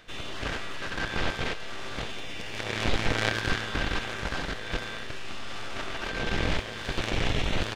Static interference
Sample of a disturbed radio signal. Sample generated via computer synthesis.
Broadcasting, Communication, Crackle, Distorsion, Radio